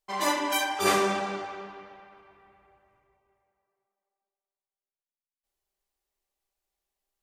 Short Brass Fanfare 2
Short Brass Fanfare.
fanfare, short, brass